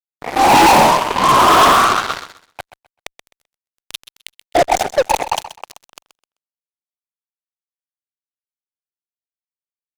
titleflight-bubbling-liquid-splatter
Two wooshes and a bubbling cauldron.
bubble, bubbling, carbonated, liquid, mush, potion, squish, titleflight, wide